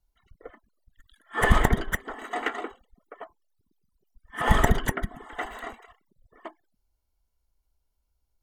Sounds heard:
engine